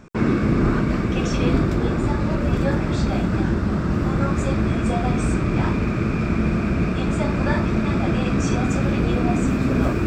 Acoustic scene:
subway